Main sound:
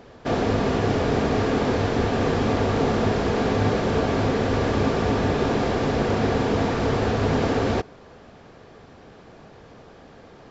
fan